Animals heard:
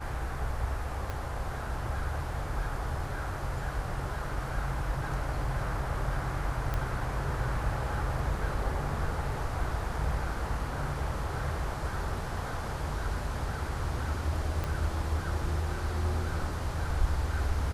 American Crow